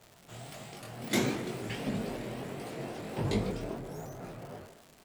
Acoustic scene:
elevator